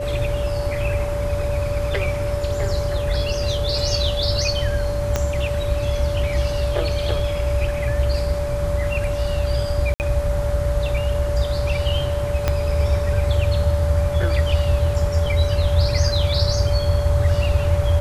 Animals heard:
American Robin, Common Yellowthroat, Gray Catbird